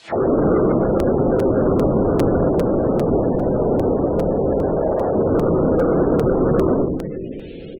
Rainy night with thunder and water dropping
Backyard in a city with heavy rain and thunder. You hear the rain dropping on the floor and sometimes on the drain.
storm, drops, city